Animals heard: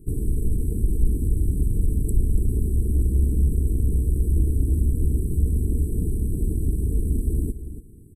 Canada Goose